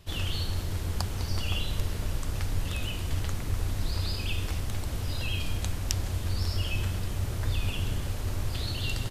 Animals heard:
Red-eyed Vireo